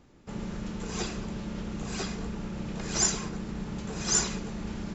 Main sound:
slide rail